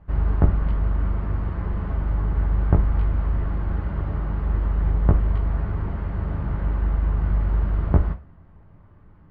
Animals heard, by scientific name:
Leptophyes albovittata